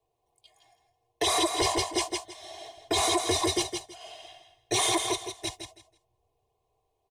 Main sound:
cough